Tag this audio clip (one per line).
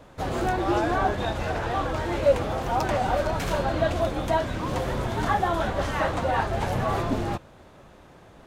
Field-recording
talking
market
walking